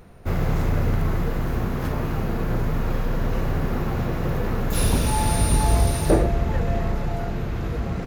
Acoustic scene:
subway